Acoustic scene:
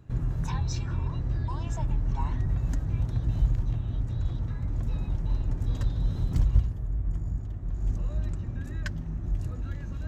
car